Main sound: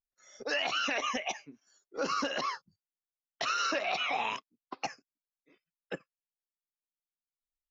cough